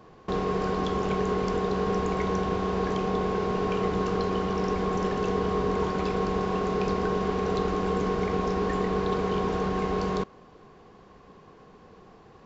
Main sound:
pump